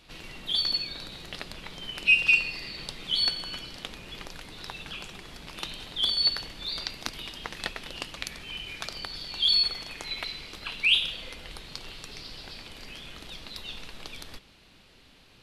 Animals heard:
Apapane, Hawaii Amakihi, Iiwi